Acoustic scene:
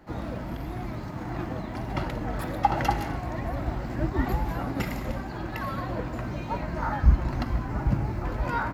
park